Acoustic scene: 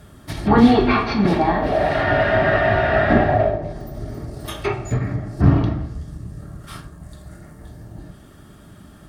elevator